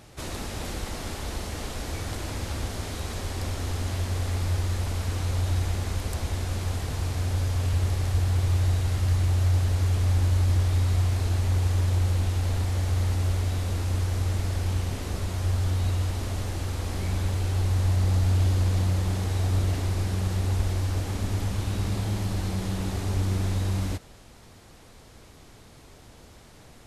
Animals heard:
Eastern Wood-Pewee